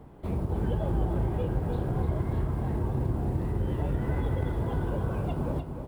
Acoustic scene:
residential area